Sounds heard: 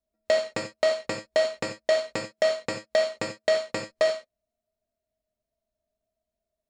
keyboard (musical), musical instrument, music